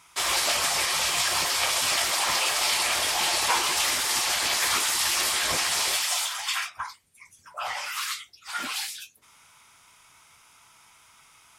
I needed a sound of running water into a bathtub from outside a closed door. Recorded with a Zoom H2 while I ran the water into my bathtub. This sound was used in a production of "Boys Next Door"